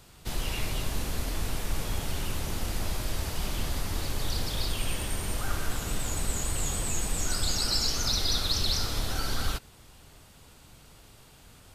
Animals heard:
American Crow, Black-and-white Warbler, Chestnut-sided Warbler, Eastern Wood pewee, Golden-crowned Kinglet, Mourning Warbler, Red-eyed Vireo